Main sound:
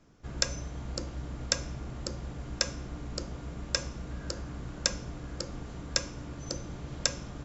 valve